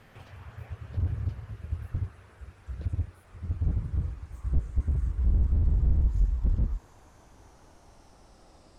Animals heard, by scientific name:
Chorthippus brunneus